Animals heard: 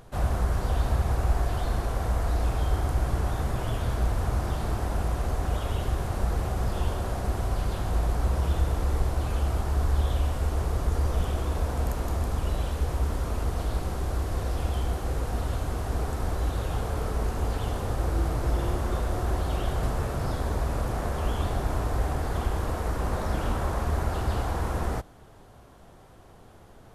Red-eyed Vireo